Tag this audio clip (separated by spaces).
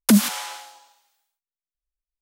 snare dubstep